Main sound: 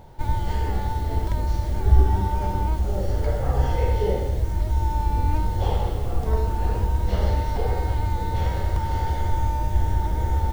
mosquito